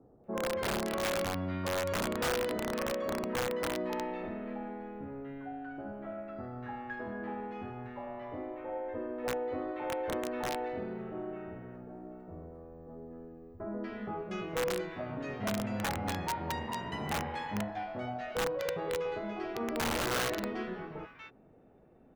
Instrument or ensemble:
solo piano